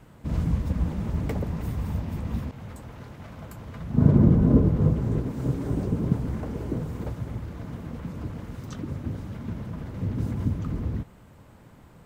thunder recorded whilst inside my house